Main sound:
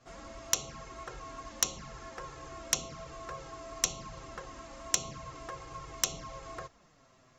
valve